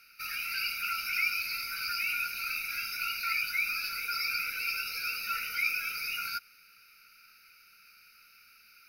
COQUIES EN CAYEY
coquies en mi casa
field-recordin, Purto, Rico